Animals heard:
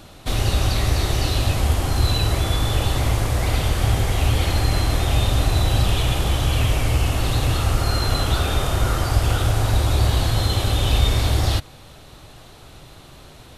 American Crow, Black-capped Chickadee, Ovenbird, Red-eyed Vireo, Veery